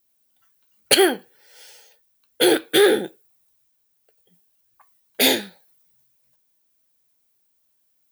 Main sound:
throat clearing